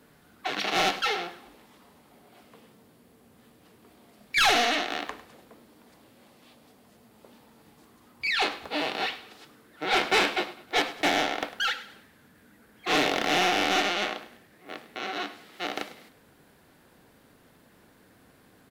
Squeaky floor
Walking over a squeaky spot on a linoleum floor
floor, linoleum, squeak, squeaky